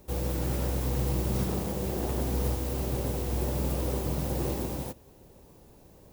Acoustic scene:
elevator